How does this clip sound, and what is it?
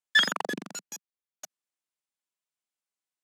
Glitchy sounds or little glitch beep mellodies.
Created using a VST instrument called NoizDumpster, by The Lower Rhythm.
Might be useful as special effects on retro style games or in glitch music an similar genres.
You can find NoizDumpster here:
You can find it here:
artificial, beep, beeping, computer, digital, electronic, glitch, harsh, lo-fi, noise, NoizDumpster, TheLowerRhythm, TLR, VST